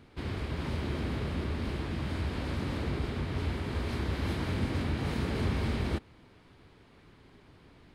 underneath those railwaybridges
Short recording of what it sounds like standing underneath two railwaybridges at the same time with trains passing over them.
Edirol R-09HR with the Soundman A3 adapter and the OKM microphones.
spooky, trains, railwaybridge, rail, train, binaural, hamburg, field-recording, rain